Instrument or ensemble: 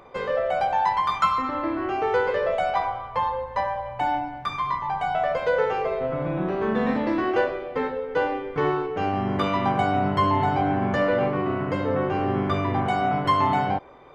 solo piano